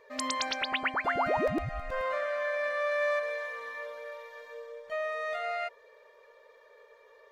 A fragment of music. You can use if you want.
Bubble, Music, Water